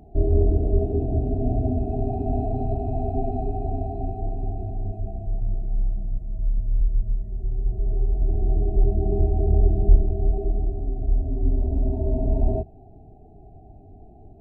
Atmospheric sound for any horror movie or soundtrack.
Terror, Atmosphere, Scary, Horror, Evil, Halloween, Freaky